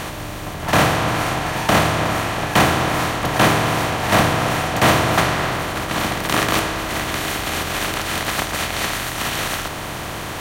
Cleaning my hands with paper